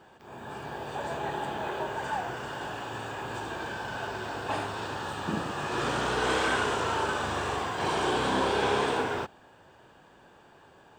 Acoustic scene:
residential area